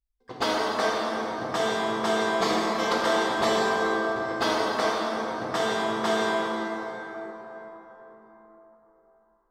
Song1 GUITAR Do 4:4 120bpms
bpm, rythm, Guitar, 120, HearHear, loop, Do, Chord, blues, beat